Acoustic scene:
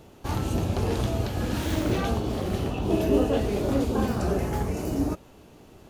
crowded indoor